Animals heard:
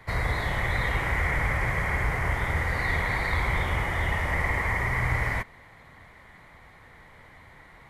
Veery